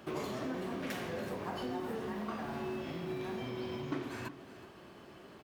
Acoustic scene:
crowded indoor